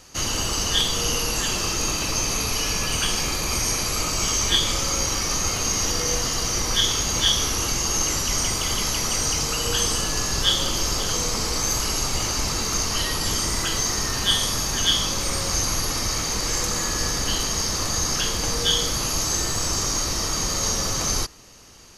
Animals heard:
Black-faced Antthrush, Cinereous Tinamou, Elegant Woodcreeper, Gray-fronted Dove, White-winged Becard